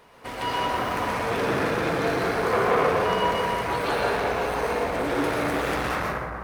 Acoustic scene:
subway station